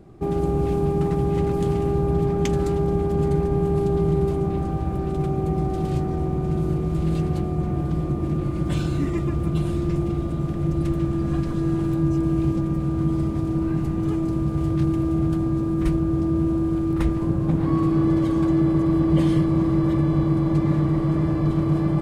Atmosphere in the plane. Flying.
Date: 2016.03.07
Recorder: Tascam DR-40